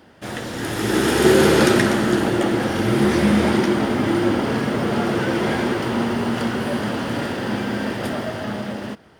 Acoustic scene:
street